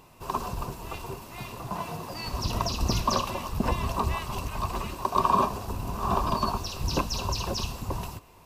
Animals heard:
Cinnamon Bracken-Warbler, Silvery-cheeked Hornbill